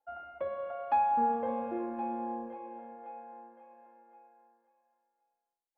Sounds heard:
piano, keyboard (musical), musical instrument, music